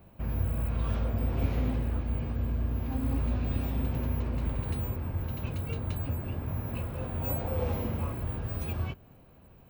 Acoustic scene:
bus